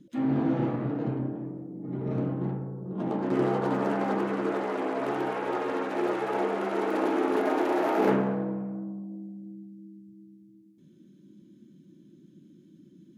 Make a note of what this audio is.
timp64 coinspin
spinning a coin (i think it was a penny) on the head of a timpano (kettle drum). the mic (marshall MXL 2003) is close, about 15 cm above the head... the coin rolls around the head a bit, then comes to rest under the mic (which took quite a few tries :> ) this is on the smaller of the two timpani (64 cm). unprocessed except for a little noise reduction.
timpani, flickr, coin, spin